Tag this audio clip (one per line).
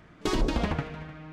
sfx
effect
application
click
bleep
blip
intros
intro
sound
desktop
clicks
game
bootup
event
startup